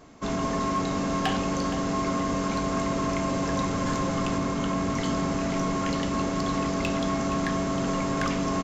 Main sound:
pump